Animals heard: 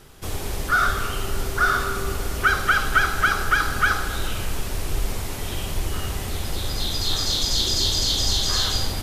American Crow, Ovenbird, Red-eyed Vireo